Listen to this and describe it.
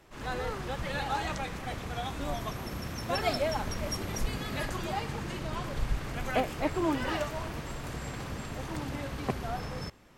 street-people-noise 1
This is a recording of the sound of the ambience of a street. You can hear people talking.